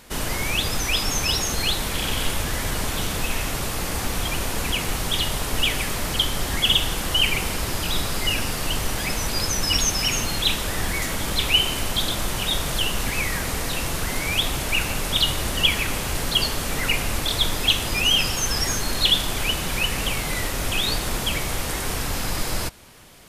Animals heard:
Black-headed Grosbeak, Hermit Warbler